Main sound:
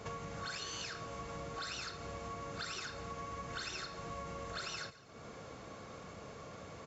slide rail